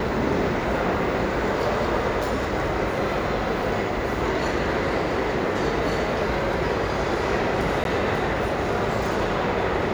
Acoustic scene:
crowded indoor